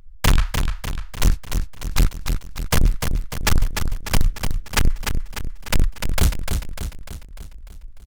From ancient time to the present time, punching fists is the classic combat style against evil-doers!
(Recorded with Zoom H1, Mixed in Cakewalk by Bandlab)
Bass, Damage, Deep, Fight, Fighting, Impact, Kick, Punch